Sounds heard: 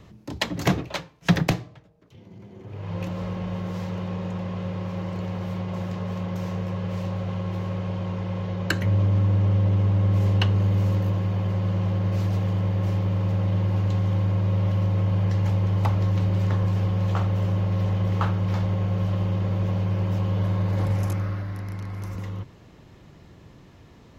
footsteps, light switch, microwave